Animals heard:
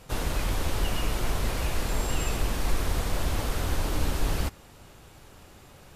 American Robin, Cedar Waxwing